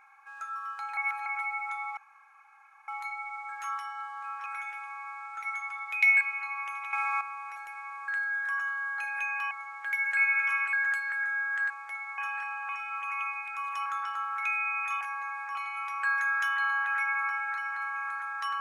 barneys chimes
Windchimes
Recorded on Zoom H4n
bells, chimes, magical, windchimes